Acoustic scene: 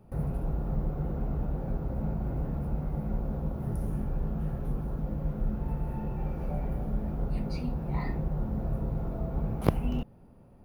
elevator